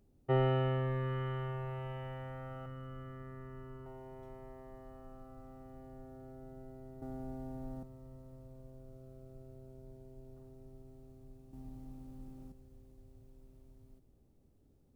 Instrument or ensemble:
grand piano